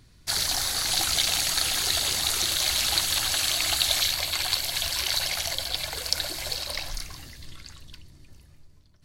cold water tap running water into sink
Cold water tap running into a sink in a public toilet. The microphone used for this was a AKG C1000s condenser mic.
water, environmental-sounds-research